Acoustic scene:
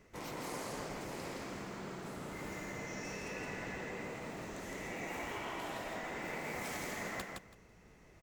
subway station